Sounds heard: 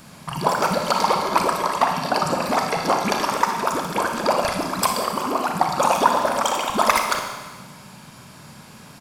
liquid